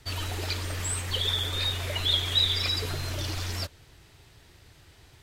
Birds singing at stream
Beautiful forest ambient: birds are singing and a stream flows
nature, ambience, birdsong, water, spring, forest, ambient, birds, field-recording, stream